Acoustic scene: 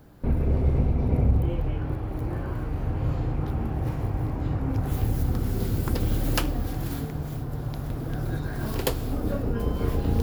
bus